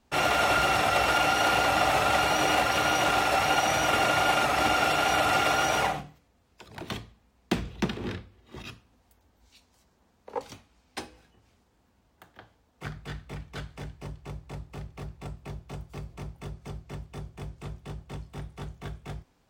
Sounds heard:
coffee machine